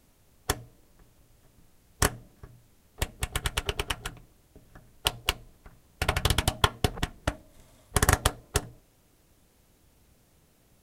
Clicky Knob Turning
Recorded with my Sony MZ-N707 MD and Sony ECM-MS907 Mic. While I was teaching in public school, I came across some old science class equipment that had very nice knobs and switches that flipped and clicked rather nicely. This is a recording of my turning some of those knobs.